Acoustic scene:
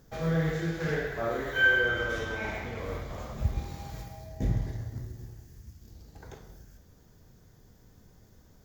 elevator